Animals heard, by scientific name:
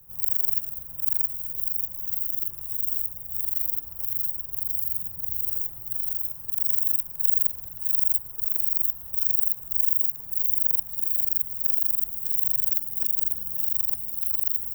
Bicolorana bicolor